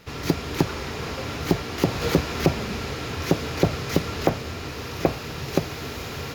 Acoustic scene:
kitchen